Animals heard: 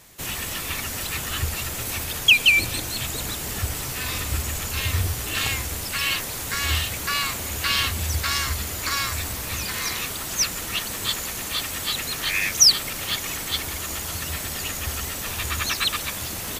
Egyptian Goose